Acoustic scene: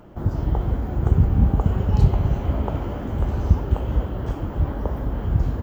residential area